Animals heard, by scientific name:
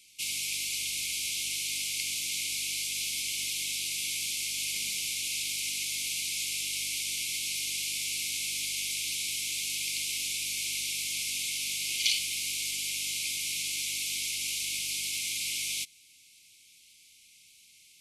Pholidoptera stankoi